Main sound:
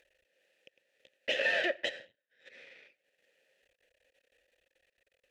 cough